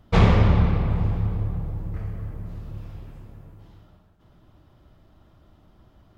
Door Slam 1
There's a staircase where my college radio station is and this door slam gets me every time - metallic slam with big, booming reverb. I posted another version that includes an additional door clicking sound at the beginning, it's called "door slam 2".
closing, reverb, slam, close, door, slamming